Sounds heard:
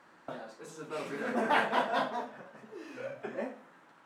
laughter, human voice